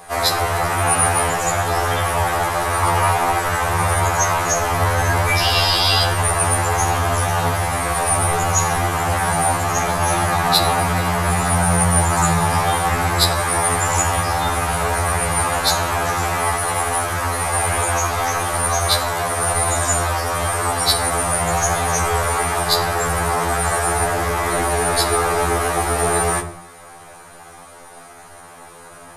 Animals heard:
Black-capped Chickadee, Red-winged Blackbird, Tufted Titmouse